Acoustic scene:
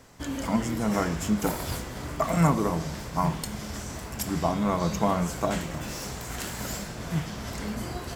restaurant